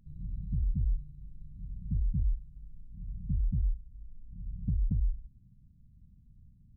21 years old
wave, radio, sounds, future, star, SUN, space